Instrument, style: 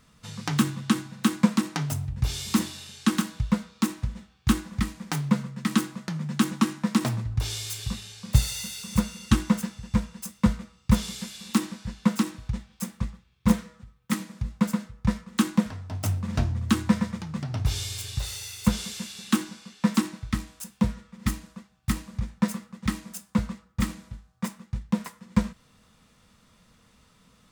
drum kit, neworleans